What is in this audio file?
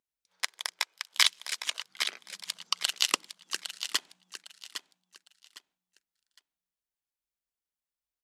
SFX wood crack destroy burst 01
SFX, wood, crack, destroy, burst, break, destroy